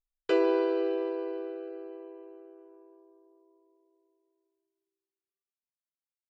Em - Piano Chord
E Minor piano chord recorded with a Yamaha YPG-235.